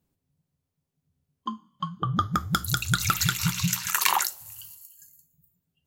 Pouring whiskey from full bottle to whiskey glass